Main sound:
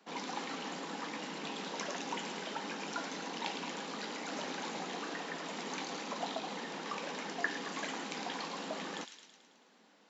pump